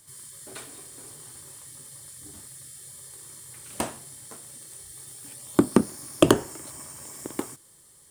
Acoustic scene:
kitchen